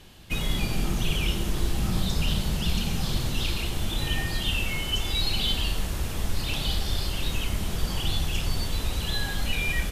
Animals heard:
Hermit Thrush, Ovenbird, Red-eyed Vireo